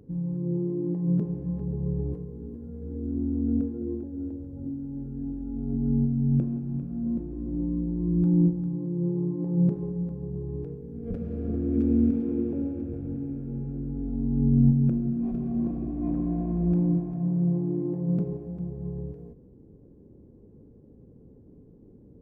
Dark Synth
Some Synth noises I made for a dark house remix.
Dark, elctronic, Cinematic, Free, Ambient, Operator